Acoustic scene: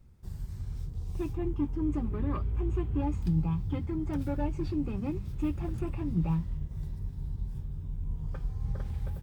car